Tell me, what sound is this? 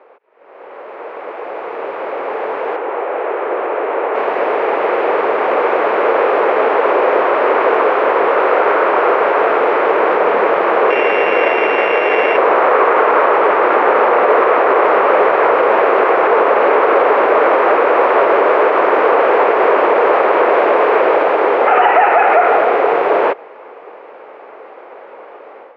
Wind blowing through the jagged terrain of Desolation Wilderness, a coyote is heard calling in the distance. Desolation Wilderness, Sierra Nevada mountains, California, USA
animal, bark, California, call, canine, Canis, coyote, desolation, field-recording, forest, granite, hike, hiking, howl, latrans, mountain, mountains, natural, nature, Nevada, range, Sierra, Tahoe, trek, trekking, wild, wilderness, wildlife, wind, yip